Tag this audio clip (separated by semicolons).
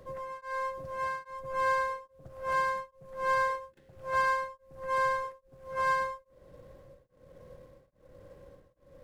note; organ